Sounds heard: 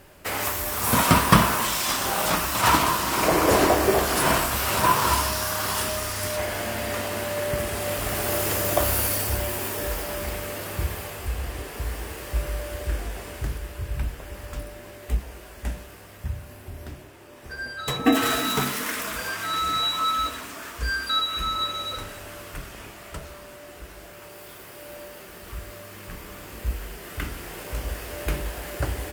bell ringing, footsteps, toilet flushing, vacuum cleaner